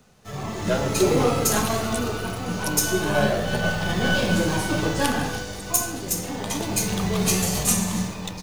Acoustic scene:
restaurant